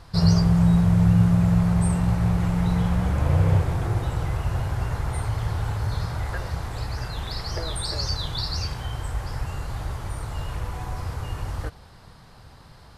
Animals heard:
Common Yellowthroat, Gray Catbird, unidentified bird